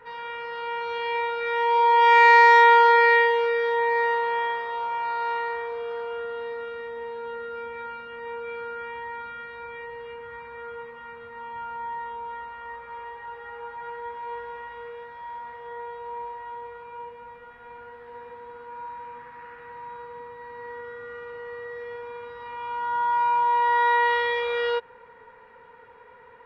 Siren in distance 01
Warning siren from a distance, traffic and wild life in background.